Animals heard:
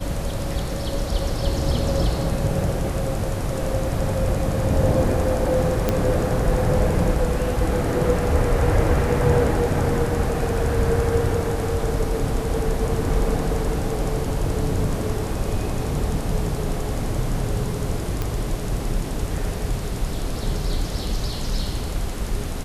Ovenbird